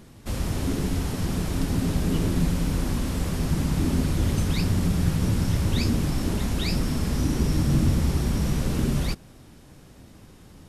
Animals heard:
Azara's Spinetail